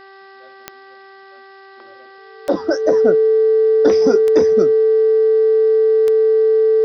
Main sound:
cough